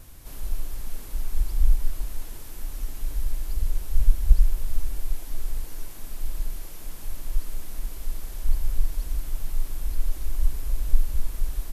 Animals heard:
American Pipit